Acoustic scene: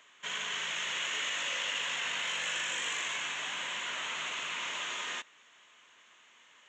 street